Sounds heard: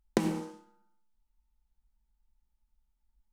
snare drum, drum, percussion, musical instrument, music